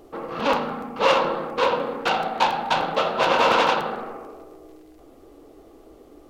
Mesh Basket 4
Some more scrapes on a mesh basket.
concrete, found-sound, hit, hits